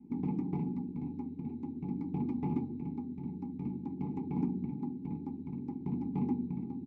drum fragments music composition toolbox
fragments, composition, drum, music, toolbox